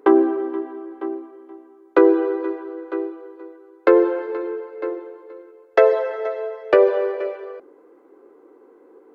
Dream Hits
This is a plucky lead sound created using Sylenth1.
Music, Plucks, Electric, Electric-Dance-Music, Loop, Lead, Hits